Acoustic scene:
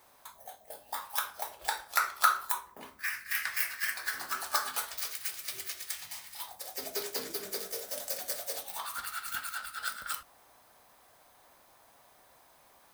restroom